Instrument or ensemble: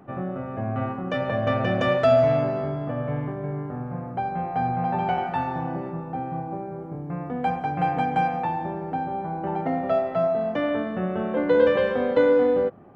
solo piano